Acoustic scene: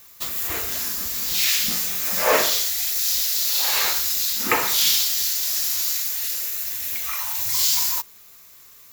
restroom